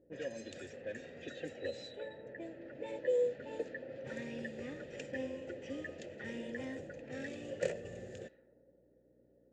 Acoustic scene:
car